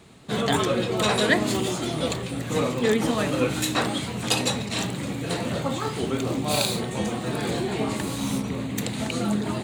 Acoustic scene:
crowded indoor